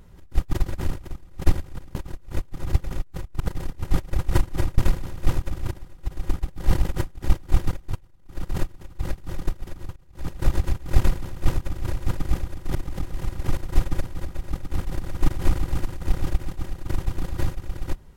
it's synthesized sound
starting, motor, broken, drive, engine, rattles, appliance, inoperative, machine